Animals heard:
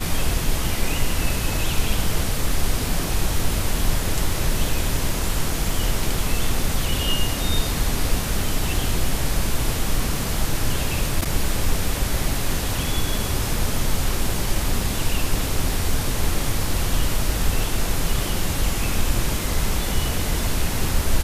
American Robin, Hermit Thrush, Red-eyed Vireo